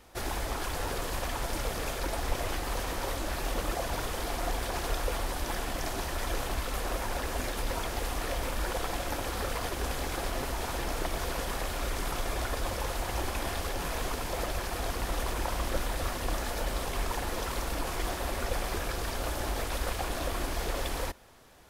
Just a waterfall
stream, flow